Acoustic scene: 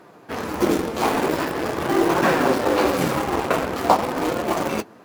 restaurant